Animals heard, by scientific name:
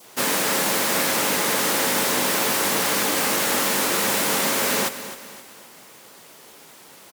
Chorthippus brunneus